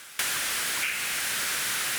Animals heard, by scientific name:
Barbitistes serricauda